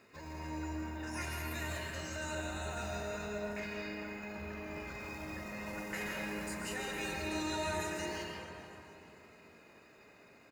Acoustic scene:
car